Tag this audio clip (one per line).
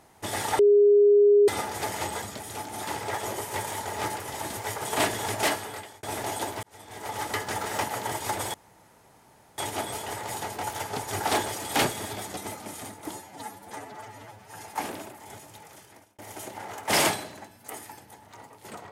hallway
hospital
rattle
rhythmic
trolley
wheels